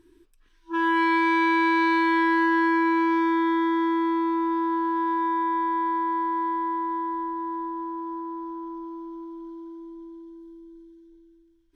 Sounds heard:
wind instrument and woodwind instrument, musical instrument, music